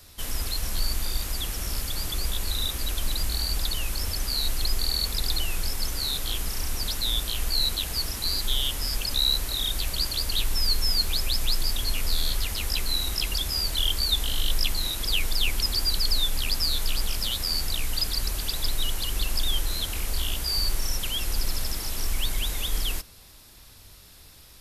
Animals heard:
Eurasian Skylark